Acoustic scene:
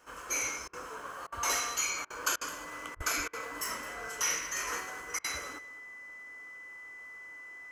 cafe